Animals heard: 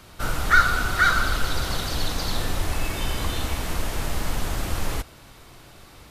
American Crow, Hermit Thrush, Ovenbird